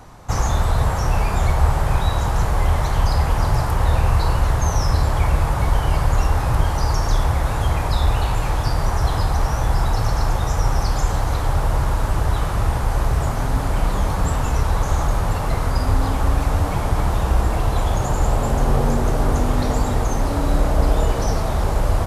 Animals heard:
Gray Catbird